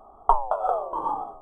as always, sounds are made on linux using the various softsynths and effects of the open source community, synthesizing layering and processing with renoise as a daw and plugin host.
abstract, artificial, bleep, computer, digital, effect, electric, future, futuristic, game, glitch, noise, notification, robotics, sci-fi, sfx, sound-design, UI